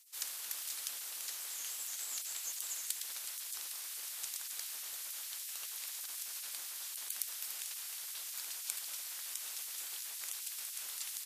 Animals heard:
Black-and-white Warbler